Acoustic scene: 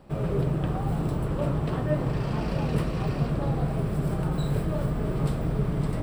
subway